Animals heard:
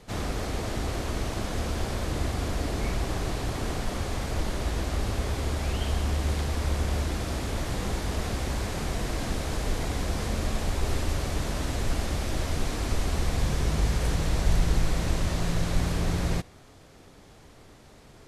Great Crested Flycatcher